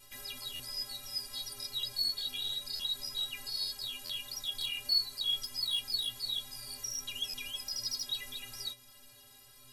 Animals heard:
Eurasian Skylark